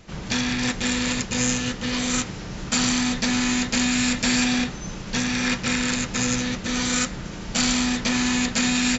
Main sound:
slide rail